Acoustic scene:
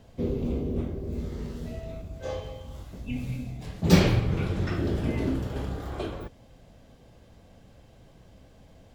elevator